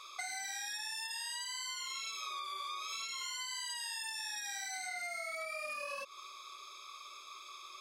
Mangled sounds from Phone sample pack edited with cool edit and or voyetra record producer and advanced audio editor. Gliding pitch shift. Channels independently stretched and reversed. Added flanger.
processed, voice